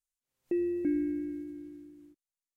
Alert indicating a programme could not be carried out.